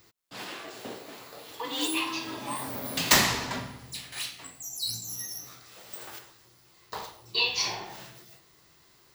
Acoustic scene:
elevator